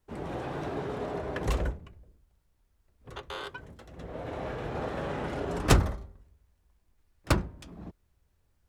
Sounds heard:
sliding door, motor vehicle (road), vehicle, door, domestic sounds and home sounds